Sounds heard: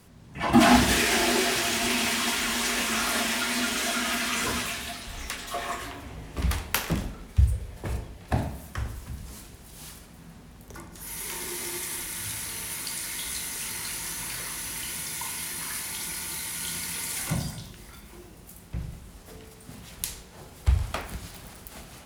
footsteps, running water, toilet flushing